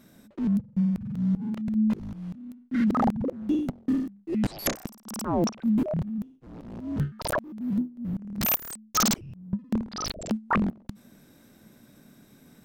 blok random tones/textures
BLOK modular set to bang on random keys/throw random parameters in various places. Sort of a kind of FM synthesis but I'm pretty sure BLOK can do a lot of extra things like place filters/waveshapers after the modulator but before the main oscillator. Don't want to give away much else but you can improv random textures by drawing in a waveshaper window/right-click to drag the drawing from one side to another. Also you can use the atan button to scale the notes on some sort of curve by distorting the note values. I could've added delay/reverb/EQ/ ambience but I wanted it to be as dry as possible because that's personally what I look for, raw sounds that you can choose to change if you like
pitch-shift, distortion, modular, filters, electronic, FM, digital